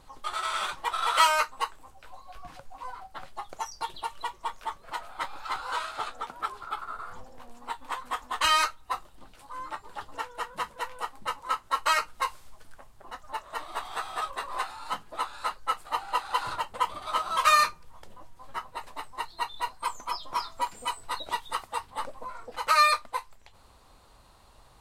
Chicken close
Stereo field recording inside a chicken house. Some got very close. Excited clucking, some rooster crowing.
Recorded with Tascam DR 40
field-recording, picking, chicken, rooster, farm, chickens, hens, clucking, close, ambience, atmosphere